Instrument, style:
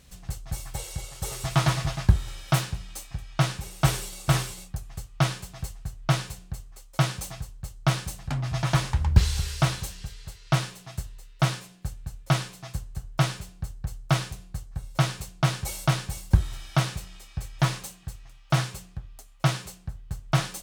drum kit, rock